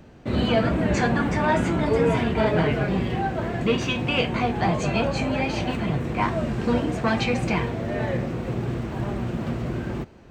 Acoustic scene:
subway